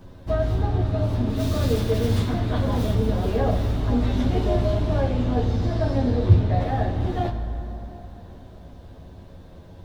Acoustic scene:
bus